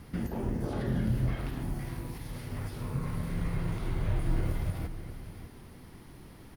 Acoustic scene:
elevator